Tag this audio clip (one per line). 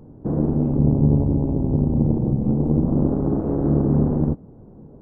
ambient
atmosphere
background
bridge
dark
deep
drone
effect
electronic
energy
engine
future
futuristic
fx
hover
impulsion
machine
Room
rumble
sound-design
soundscape
space
spaceship
starship